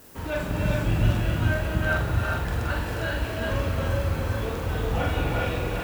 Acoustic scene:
restaurant